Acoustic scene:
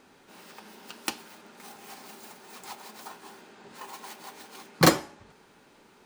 kitchen